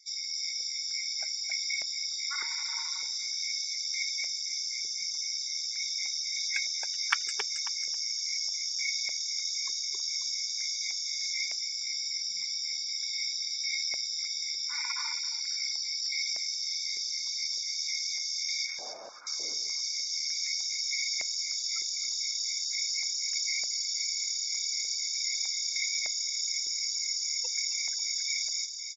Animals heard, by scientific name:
Boana albopunctata